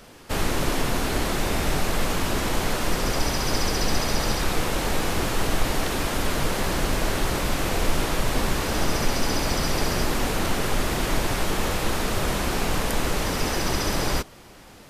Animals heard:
Dark-eyed Junco, Hermit Thrush